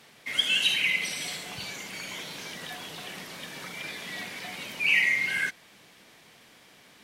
June night
Night bird trills.
birds, night